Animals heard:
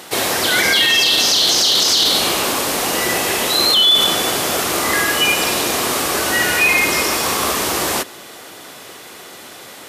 Ovenbird, Wood Thrush